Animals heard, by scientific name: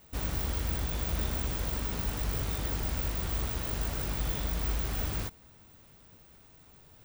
Leptophyes albovittata